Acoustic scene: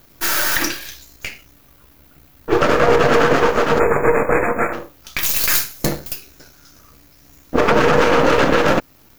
restroom